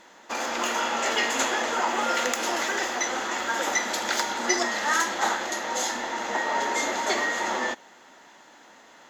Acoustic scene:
crowded indoor